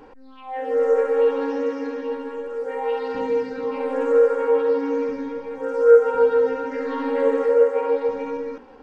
faraway pad (80 bpm)
an singing pad.made in ableton
ambient, pad